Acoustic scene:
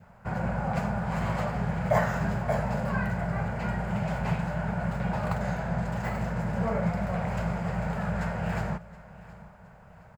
cafe